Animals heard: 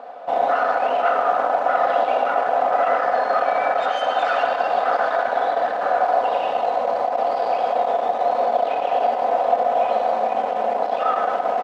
American Crow, Black-throated Blue Warbler, Eastern Wood pewee, Hermit Thrush, Ovenbird, Red-eyed Vireo